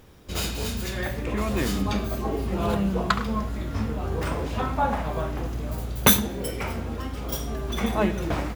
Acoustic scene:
restaurant